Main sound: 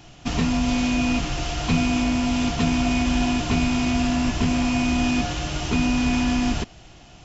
slide rail